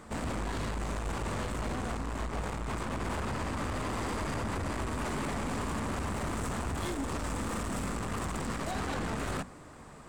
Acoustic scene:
street